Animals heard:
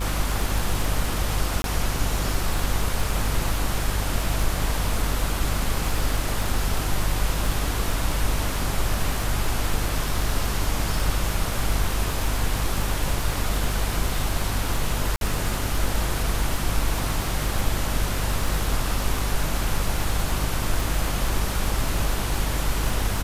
Northern Parula